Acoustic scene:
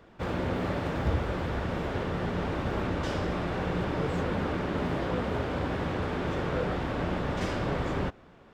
subway